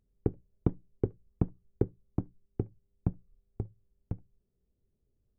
I recorded this , by knocking an object against a big Tupperware so it create more of a hollow spacious sound. The footsteps are very clear therefore these footsteps are for foley for someone walking inside a building of any sort, however the person would be walking on a wooden staircase or floor, because the sound is quite deep and hollow as if someone was walking across a wooden floor.
footsteps, Footsteps-Walking